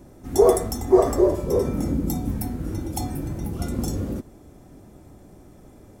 Istanbul ambience princes island
Record ambience at the mountain on Princess Island, Istanbul.
nature, field-recording, ambience, birds, istanbul